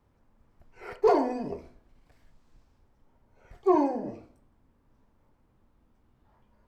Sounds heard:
dog, domestic animals and pets, animal